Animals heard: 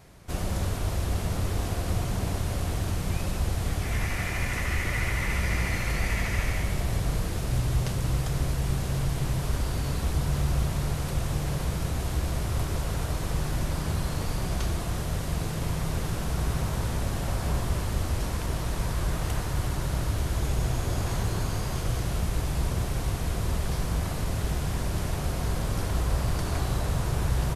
unidentified bird